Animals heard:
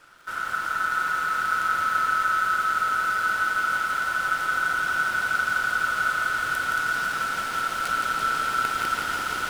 Red-eyed Vireo